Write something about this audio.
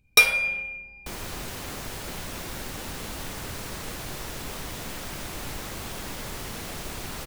Large square metal road sign struck into the edge with a 2' piece of metal electrical conduit. Low frequencies come from the sign, high frequencies from the metal conduit. The sort of sound you might hear in "Stomp".